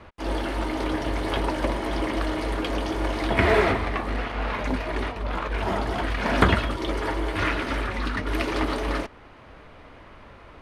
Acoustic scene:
kitchen